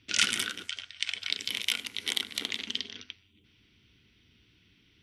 A half-empty pill bottle hitting the floor and slowly rolling.
Recorded with Shure SM57.